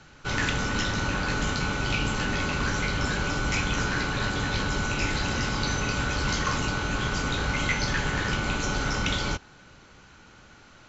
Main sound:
pump